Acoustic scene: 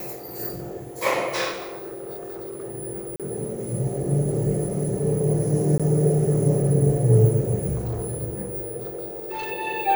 elevator